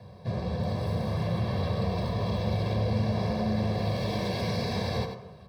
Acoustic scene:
street